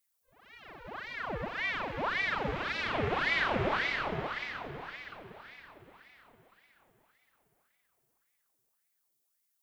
synthesized sound of "dropping" tone.
dropping, sound, synth, synthesis